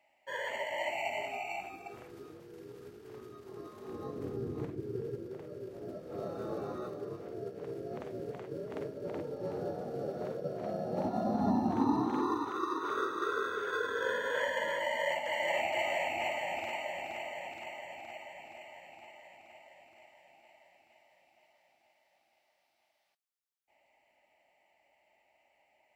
Deep space wave
noise, sound, space, transformed, wave, weird